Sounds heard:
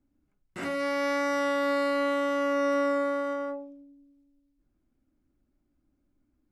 bowed string instrument, musical instrument, music